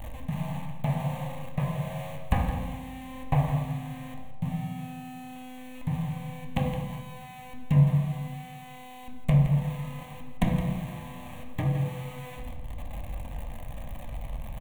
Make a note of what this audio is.
I recorded me banging some kind of drum (finding correct name would be nice):